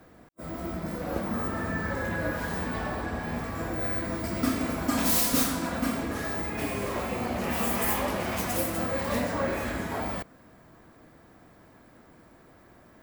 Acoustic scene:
cafe